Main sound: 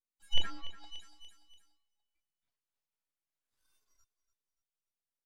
laughter